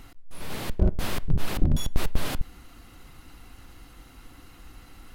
Tune in
Made on a Waldorf Q rack
interference, radio, static, synthesizer, waldorf, white-noise